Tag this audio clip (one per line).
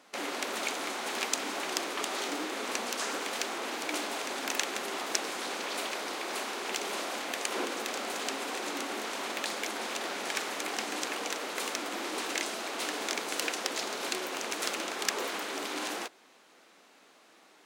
city
rain
water